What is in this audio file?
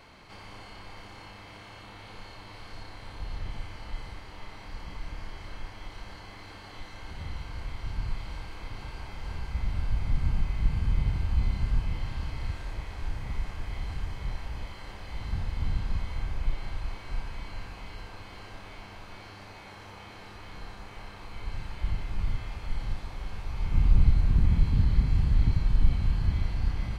Birmingham-erdington-canal-transformer-2
Field recording of a large electricity distribution transformer next to a canal in Birmingham UK. There are various sound sources, and beats occur as the magneto-striction is phased by arrival time at the mic. This recording is from further away than the first one
Zoom H2 front mic wind shield some wind noise